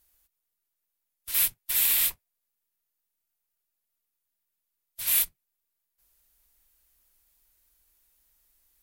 Stereo Recording of an Aerosol Can
Air, Paint, Paint-Can